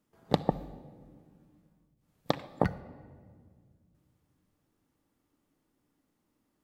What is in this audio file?
PC, starting button variety
Starting button of PC, variety of sounds.